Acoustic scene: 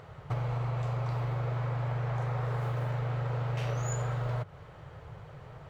elevator